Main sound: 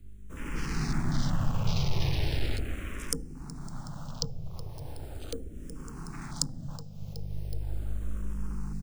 valve